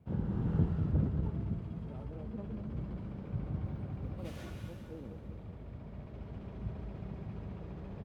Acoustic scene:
street